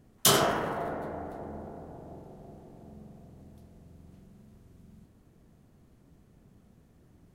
Metal Hit 12
A bunch of different metal sounds. Hits etc.
MetalHit, Steampunk, Weapon, Sword, Metal, Machinery, Industrial